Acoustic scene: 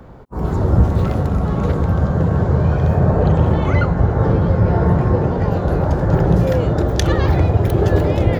residential area